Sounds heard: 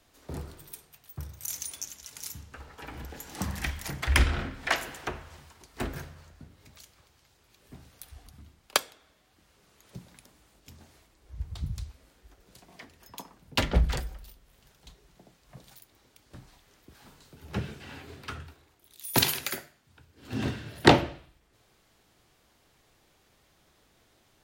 door open close, footsteps, keychain, light switch, wardrobe drawer open close